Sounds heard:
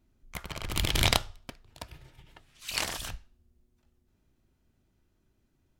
domestic sounds and home sounds